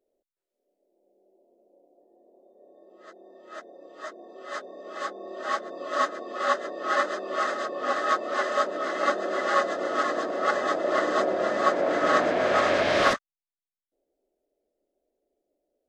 Psycho Metallic Riser FX
Este audio es muy útil para producciones de terror, horror y thrillers que involucren una psicosis o efecto de desorientación por parte de un personaje. Se caracteriza por tener una automatización en la panorámica con varias repeticiones extrañas que dan el efecto de una locura pasajera. Además, posee un efecto Riser al final que contempla el climax de la escena y atrapa ese ambiente de suspenso.
FX, Horror, Psycho, Riser, SFX, Weird